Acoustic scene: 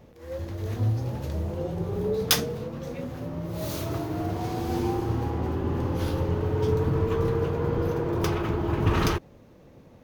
bus